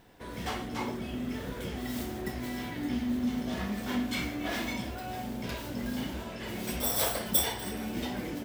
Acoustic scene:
restaurant